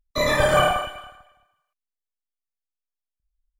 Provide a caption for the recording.
I used FL Studio 11 to create this effect, I filter the sound with Gross Beat plugins.
computer, digital, fx, sound-design, robotic, sound-effect, lo-fi, game, electric